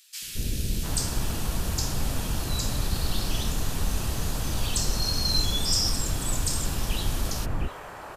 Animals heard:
Black-throated Blue Warbler, Black-throated Green Warbler, Blackburnian Warbler, Eastern Chipmunk, Red-eyed Vireo, Yellow-rumped Warbler